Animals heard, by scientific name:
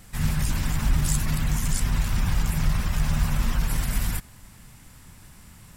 Chorthippus brunneus